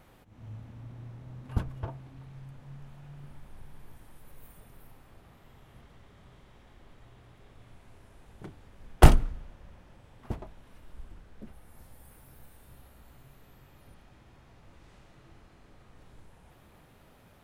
Exterior Prius back hatch open close
A series of hatch back opens and closes, some featuring the hydraulic cylinder.